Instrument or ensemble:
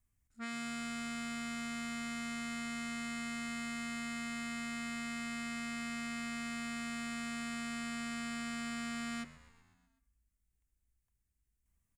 accordion